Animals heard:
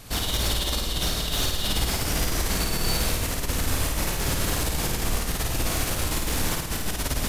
Black-throated Green Warbler, Ovenbird